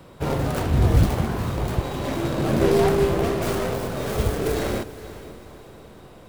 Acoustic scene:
subway station